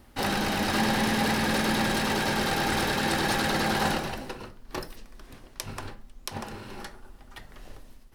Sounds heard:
engine, mechanisms